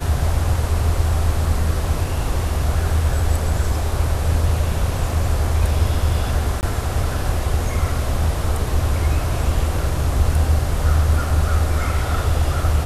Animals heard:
American Crow